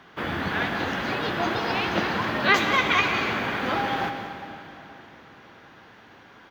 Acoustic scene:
residential area